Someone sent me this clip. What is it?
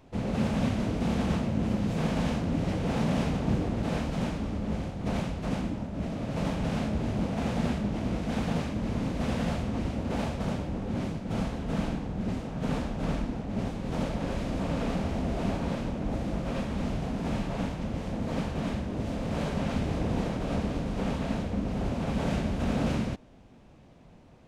Freight train going over small bridge. Recorded using a Sony PCM M-10.